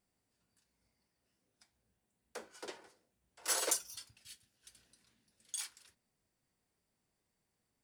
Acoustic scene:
kitchen